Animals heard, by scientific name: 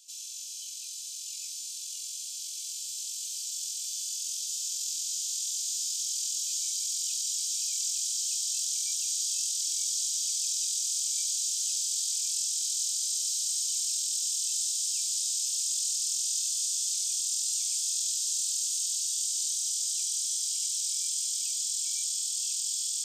Neotibicen lyricen